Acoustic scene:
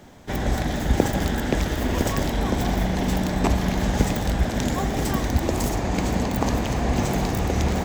street